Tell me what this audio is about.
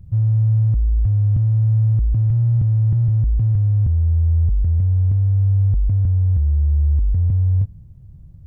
Made with FruityLoops. Low frequency, not suitable for cheap speakers.